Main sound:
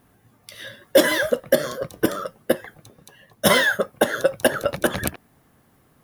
cough